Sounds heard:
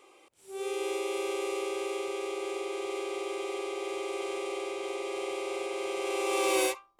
harmonica, musical instrument, music